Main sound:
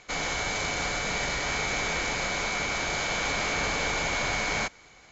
pump